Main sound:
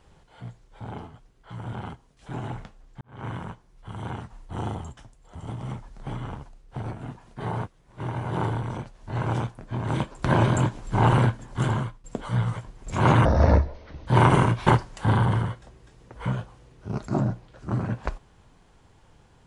dog bark